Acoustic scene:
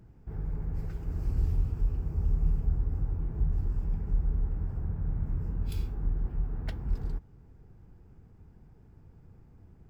car